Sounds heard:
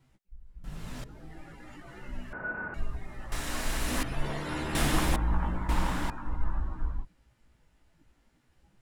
engine, car, motor vehicle (road), vehicle